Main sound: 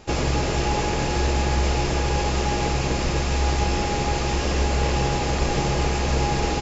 fan